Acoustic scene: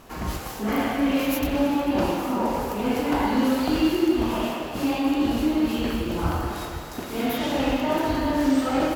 subway station